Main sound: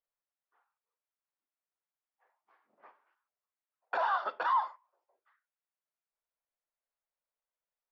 cough